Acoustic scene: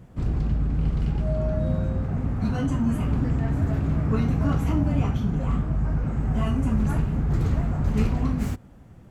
bus